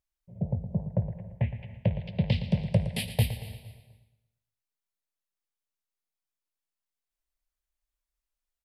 filter fill 01
a re-edit of this::
filtered it a few times and added a few reverbs. all done in cool edit...i mean adobe audition.